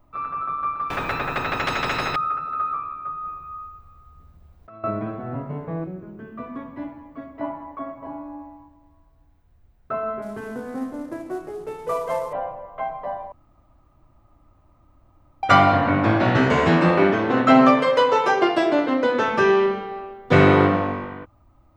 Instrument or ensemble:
solo piano